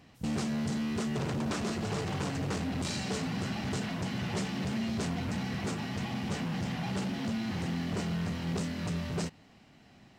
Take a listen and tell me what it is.
An assortment of strange loopable elements for making weird music. A snippet from the cult classic thrash band "Warfare" from a practice cassette tape circa 1987.
band, disorted, noisy